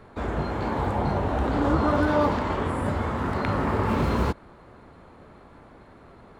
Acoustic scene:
street